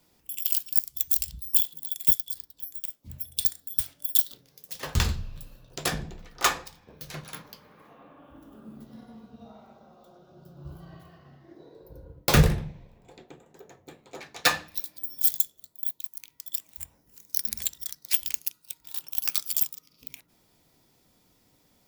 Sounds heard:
door open close, keychain